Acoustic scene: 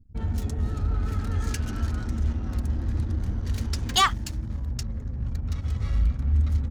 car